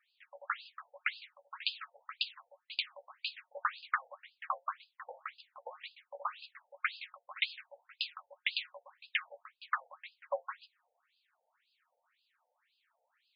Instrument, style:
drum kit, neworleans